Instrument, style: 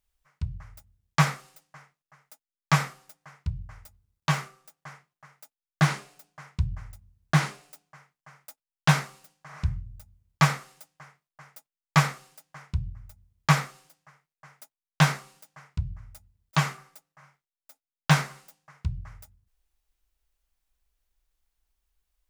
drum kit, country